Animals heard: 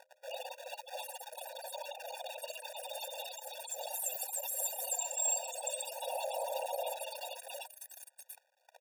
Golden-crowned Kinglet, Red-breasted Nuthatch